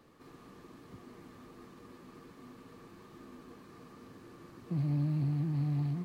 My dog is adorable whether she's sleeping or awake.